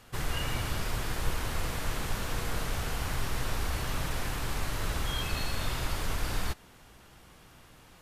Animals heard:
Winter Wren, Wood Thrush